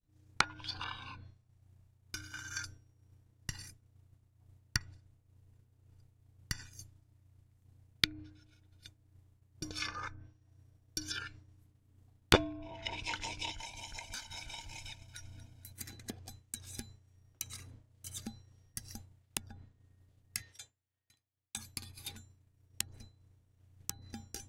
Fork Knife on plate Scuffs and scrapes close to mic
Sounds of scuffing and scraping from a fork and knife on an empty plate recorded close to a mic.